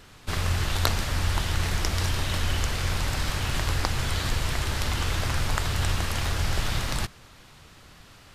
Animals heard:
Red-eyed Vireo